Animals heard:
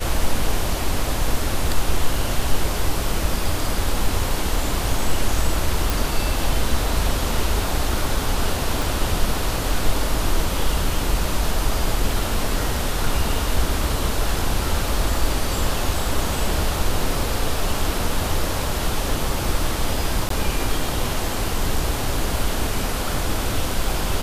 Blackburnian Warbler